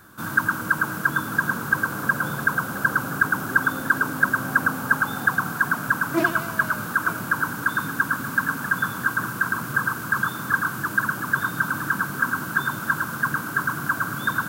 Summer dusk ambiance, with callings from Tawny Owl and Nightjar. Recorded in Pine forest near Aznalcazar (Sevilla province, Spain) using Sennheiser MKH 60 + MKH 30 into Shure FP24 preamp, Tascam DR-60D MkII recorder. Decoded to mid-side stereo with free Voxengo VST plugin